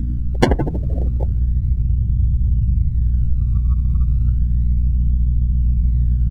Ice Hit 7
melt, foley, ice, ice-crack, crack, break